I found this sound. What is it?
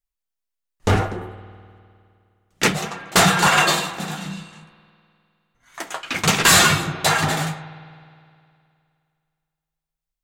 metal pan crashes
A metal pan being knocked into and crashing on a wood floor (my stand-in for a metal bucket). A few of the crashes have a few footsteps before the pan is kicked.
Recorded with a Blue Yeti mic in Audacity.